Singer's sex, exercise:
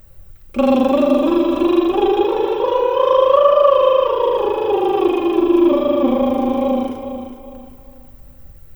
female, scales